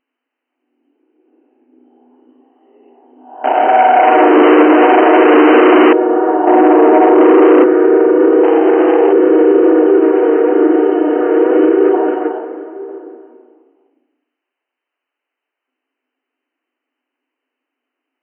Sci-Fi-X-02
Just a random Sci-fi effect.
Crazy, Effect, FX, Outer-Space, Paranormal, Sci-fi, Scifi, Strange, Unusual, Weird